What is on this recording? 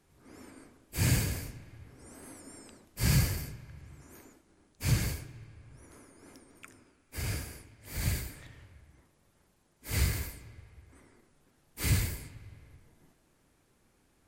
One of the "Bull" sounds I used in one play in my theatre.
Bull breathing heavily.
bull, breathing, breath, monster